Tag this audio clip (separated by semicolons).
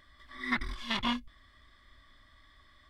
daxophone; friction; instrument; wood